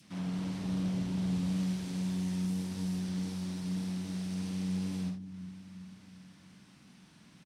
Imitation of distorted bass sound using mouth